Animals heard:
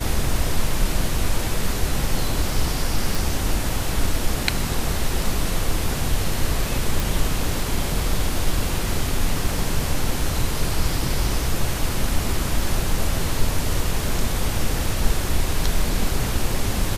Black-throated Blue Warbler